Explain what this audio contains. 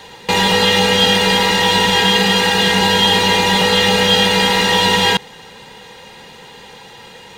Created using spectral freezing max patch. Some may have pops and clicks or audible looping but shouldn't be hard to fix.
Sound-Effect, Still, Atmospheric, Background, Freeze, Perpetual, Everlasting, Soundscape